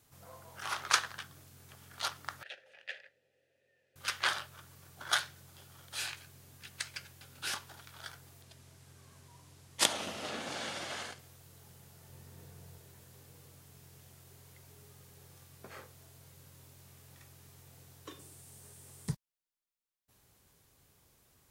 Matches / Cerillos
lighting a match